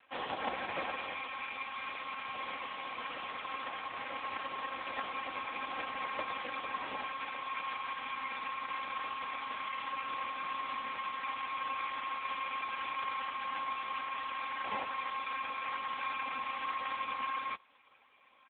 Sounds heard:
coffee machine, keyboard typing, vacuum cleaner